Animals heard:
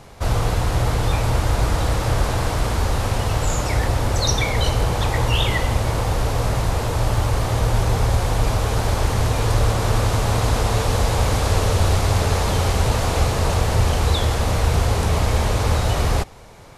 Gray Catbird